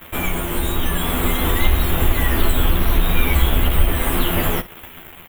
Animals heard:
Yellow-backed Oriole